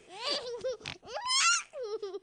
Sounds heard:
laughter, human voice